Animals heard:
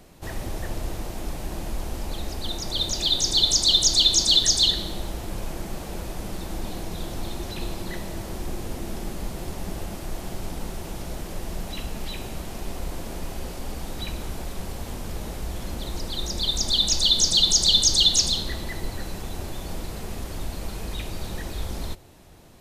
American Robin, Ovenbird, Winter Wren